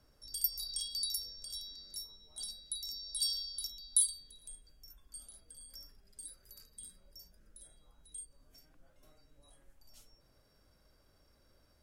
one in a series of recordings taken at a hardware store in palo alto.